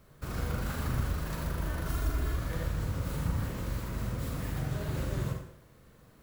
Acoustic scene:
residential area